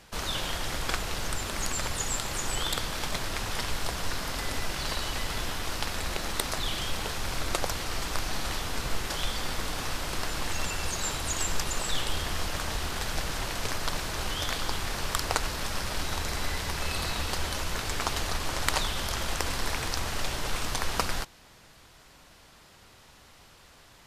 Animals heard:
Blackburnian Warbler, Blue-headed Vireo, Hermit Thrush